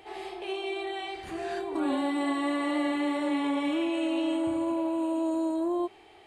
Hi, this is me doing a song of mine, called April Rain, vocals only.... you can do what you want with this vocal, I'd love any feedback on what its been used for.many thanks :-)
damp, female, field, mix, recording, slightly, song, voal, vocals, whole